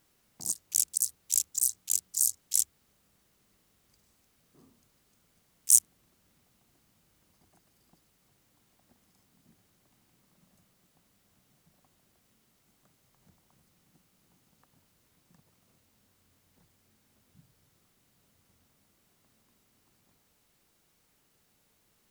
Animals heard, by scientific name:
Chorthippus brunneus